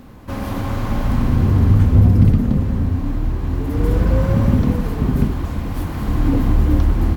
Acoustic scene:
bus